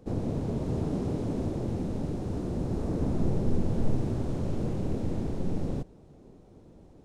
Waves, big. 30m distance off axes
Big waves at 30m distance (microphone off axes)
Beach, Greece, Sea, Waves